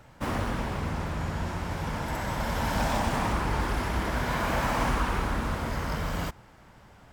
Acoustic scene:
street